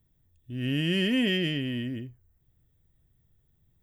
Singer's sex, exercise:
male, arpeggios